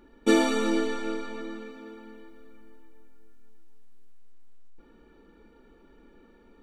A different bell rings out to inform customers via the public announcement speaker system.
announcement, attention, call, commutor, custommers, public, sound, speaker